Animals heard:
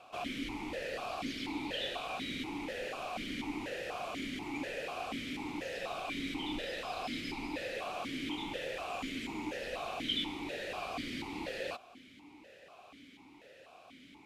Mountain Chickadee, Western Tanager, Yellow-rumped Warbler